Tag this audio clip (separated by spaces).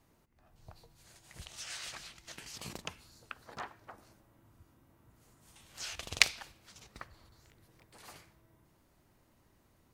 read newspaper turn turning magazine flip books pages reading page paper book